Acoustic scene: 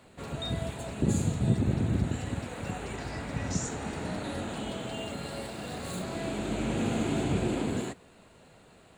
street